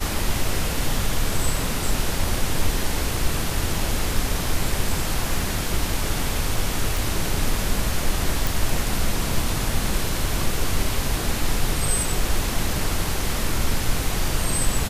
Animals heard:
Golden-crowned Kinglet